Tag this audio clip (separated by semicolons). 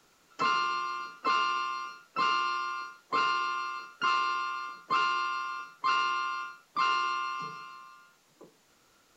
classic; ear-pearcing; piano; scary